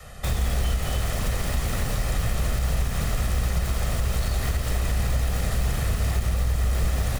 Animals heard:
Black-capped Chickadee